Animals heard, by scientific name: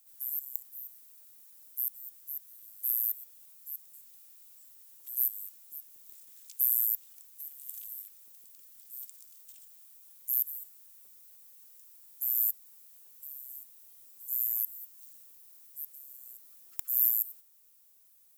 Odontura aspericauda